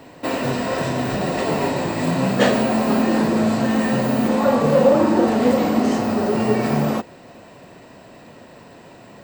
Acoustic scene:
cafe